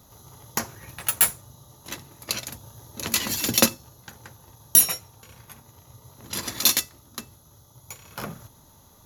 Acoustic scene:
kitchen